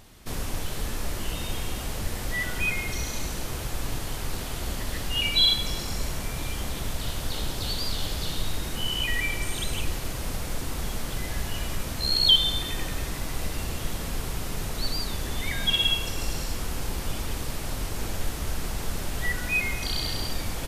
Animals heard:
Eastern Wood pewee, Hermit Thrush, Ovenbird, Red-eyed Vireo, Wood Thrush